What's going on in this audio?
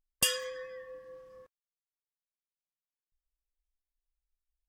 Megabottle - 10 - Audio - Audio 10
Various hits of a stainless steel drinking bottle half filled with water, some clumsier than others.
bottle, steel, hit, ring, ting